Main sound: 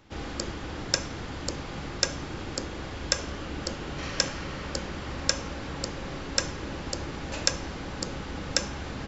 valve